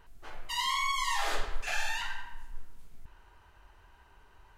Series of squeaky doors. Some in a big room, some in a smaller room. Some are a bit hissy, sorry.